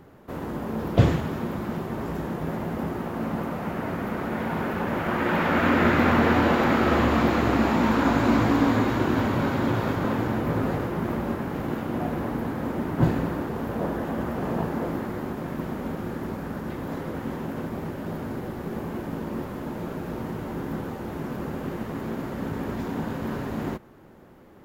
Street atmosphere 08-2015
Evening city atmosphere. Recorded with iMic software.